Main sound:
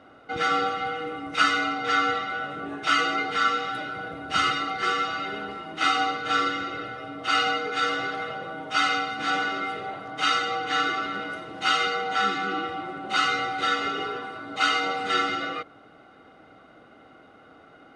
bell